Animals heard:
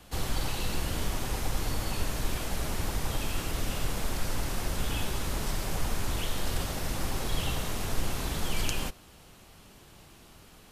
Black-throated Green Warbler, Red-eyed Vireo